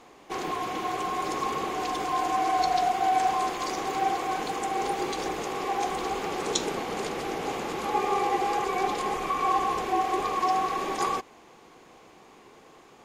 Scary Rain
A calm rain, with scary winds.
calm, rain, scary, shower, winds